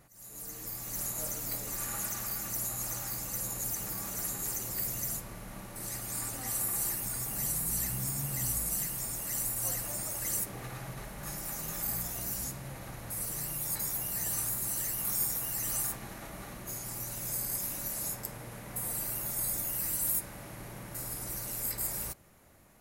Oporto Afilador Oporto 2009
Simply, this is a recording of a knife grinder's in the market of Bolhao, Porto